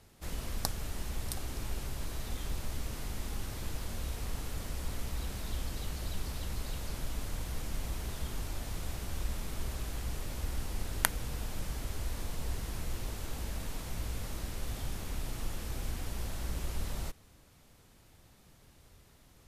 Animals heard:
Ovenbird